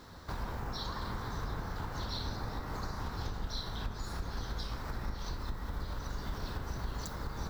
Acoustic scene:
park